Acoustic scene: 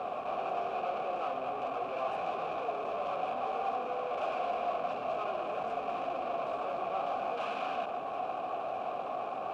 crowded indoor